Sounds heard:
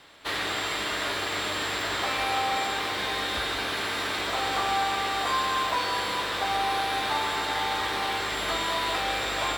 phone ringing, vacuum cleaner